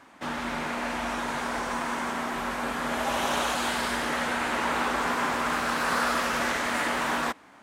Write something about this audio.
SoundScape0720night
This sound is recorded at the road of Fukuoka in Japan. The sound of the car, motorcycle, bicycle and so on are included.
car, bicycle, field-recording, road, motorcycle